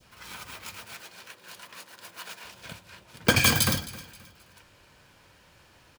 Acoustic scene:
kitchen